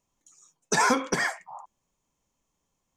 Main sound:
cough